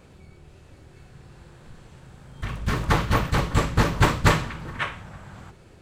Banging on wooden door
Recording of someone banging on an old wooden door. The door has some shackles and chains hanging off that can be also heard
bang, chain, door, gate, knock, wood, wooden